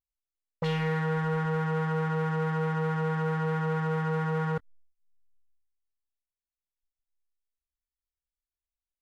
SW-PB-bass1-Eb3
This is the first of five multi-sampled Little Phatty's bass sounds.
moog, fat, envelope, analog, bass, synthesizer, little, phatty